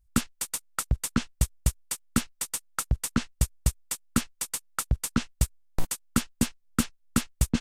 drum loop with fill made with samples from the original doctor rhythm drum machine. 2005